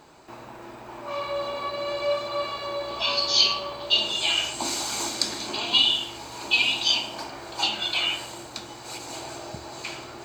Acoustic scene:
elevator